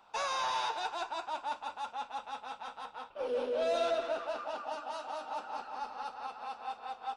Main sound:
laughter